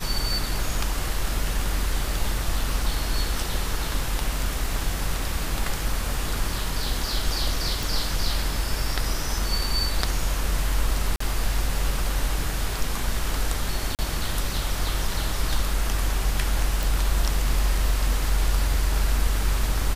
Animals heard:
Black-throated Green Warbler, Ovenbird